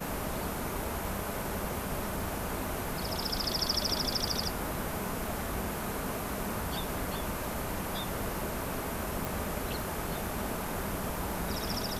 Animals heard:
Dark-eyed Junco, Gray-crowned Rosy-Finch